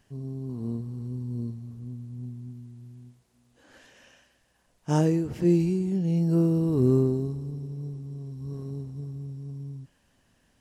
Hey are you feeling good
singing, vocal